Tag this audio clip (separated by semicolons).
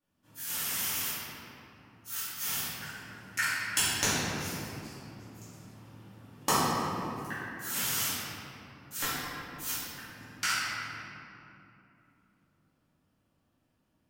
Spray; OWI; Deodorant